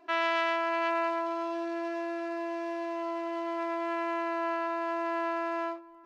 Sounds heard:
trumpet, brass instrument, musical instrument, music